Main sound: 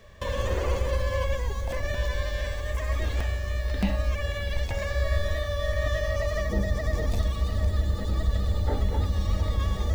mosquito